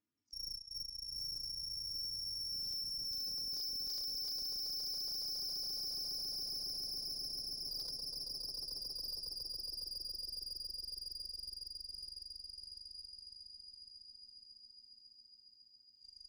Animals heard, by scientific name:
Gryllus bimaculatus